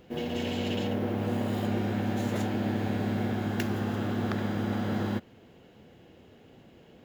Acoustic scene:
kitchen